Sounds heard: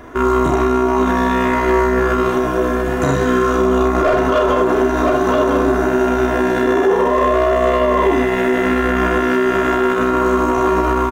musical instrument, music